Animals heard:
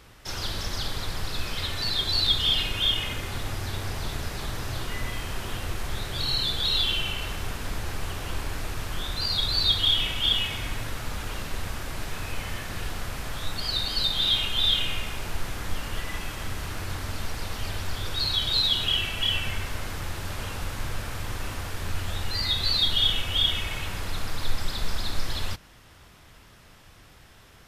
Ovenbird, Veery, Wood Thrush